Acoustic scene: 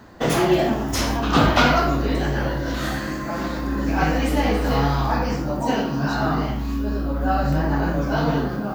crowded indoor